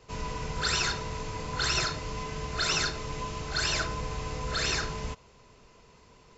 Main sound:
slide rail